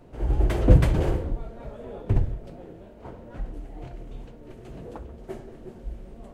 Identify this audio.
STE-042 x-ray ride
I turned on my recorder and sent it through the X-ray machine at the security checkpoint in the Rome airport.
airport, field-recording, luggage